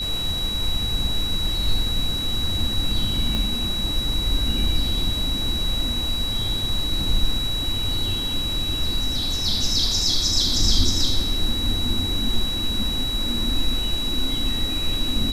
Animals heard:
Blue-headed Vireo, Eastern Wood pewee, Hermit Thrush, Ovenbird